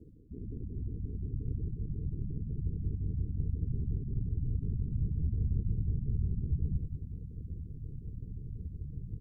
Atmospheric "hyperspace" vacuum sound effect. Or the interior of your spaceship?
analog, atmospheric, lofi, telecommunication, transmitter